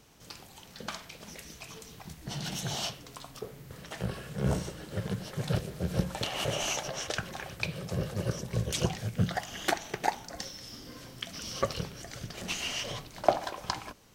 rocco mangia
my dog eating
dog, eat